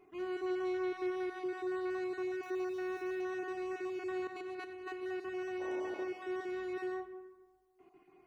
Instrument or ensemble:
cello